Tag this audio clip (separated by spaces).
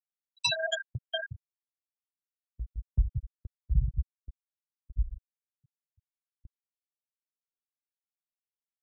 campana vaca bell cow vacas ring campanilla bells